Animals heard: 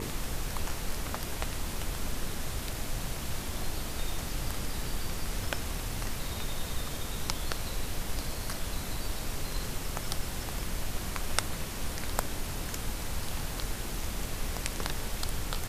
Winter Wren